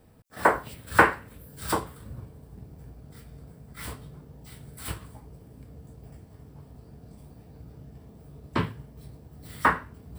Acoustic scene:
kitchen